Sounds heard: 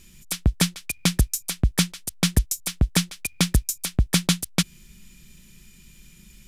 drum kit, percussion, musical instrument, music